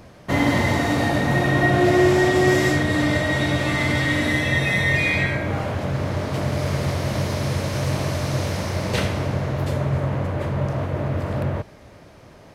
Waiting at Train Station Hamburg-Harburg
Many things are happening here: Atmosphere at the train-station Hamburg-Harburg, announcement and 2 Regio-trains ariving
Station, Train